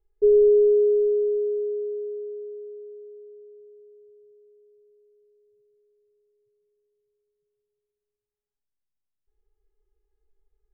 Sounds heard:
keyboard (musical), musical instrument, music